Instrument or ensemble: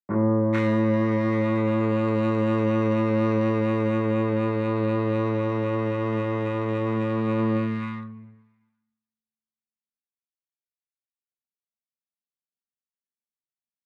cello